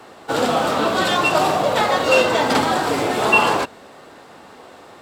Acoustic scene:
crowded indoor